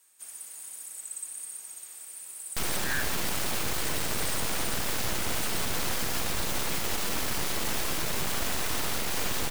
Morning at Kosciuszko National Park
Good morning from Kosciuszko National Park, New South Wales, Australia. Recorded as the sun was rising.
field-recording, sunrise, nature, australia, morning, birds